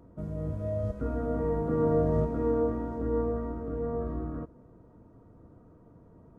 Filtered Piano Looped 1 - (90bpm)
๐Ÿ…ต๐Ÿ† ๐Ÿ…ด๐Ÿ…ด๐Ÿ†‚๐Ÿ…พ๐Ÿ†„๐Ÿ…ฝ๐Ÿ…ณ.๐Ÿ…พ๐Ÿ† ๐Ÿ…ถ